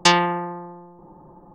Plucked
Guitar
Single-Note
Guitar, Plucked, Single-Note